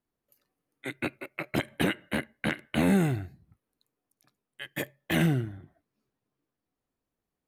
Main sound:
throat clearing